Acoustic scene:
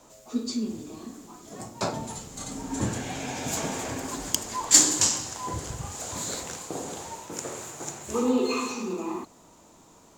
elevator